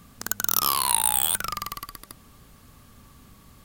The wonderful sound made by running a finger along a comb